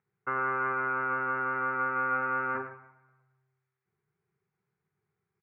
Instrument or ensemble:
contrabass